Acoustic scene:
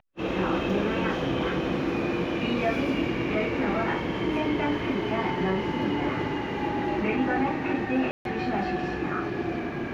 subway